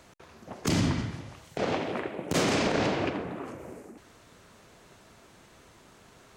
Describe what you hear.
firework background 01
Ambient firework sounds
ambient, bang, boom, destroy, explosion, firework, fire-works, fireworks, long, wide